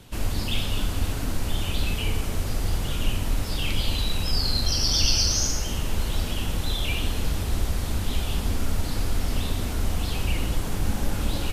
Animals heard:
Black-throated Blue Warbler, Red-eyed Vireo